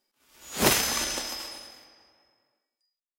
Magic spell (small positive)
'positive' magic spell sound design (not evil).
design, magic, sound, wand